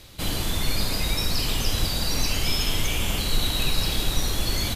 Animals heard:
Red-eyed Vireo, Tufted Titmouse, Winter Wren